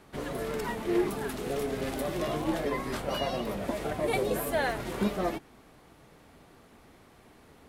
field recording of a market in Britanny, France. Voices, bits of conversations in french, sellers.
Bretagne, Britanny, France, french-language, march, market, Quiberon